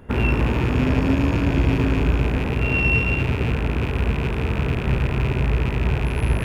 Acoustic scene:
street